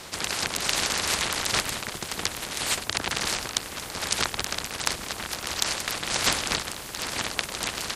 CAMPSITE WINDBREAK
5 pole polythene windbreak shifting in the wind on Shortlake campsite, Dorset.
campsite, rustling, wind, windbreak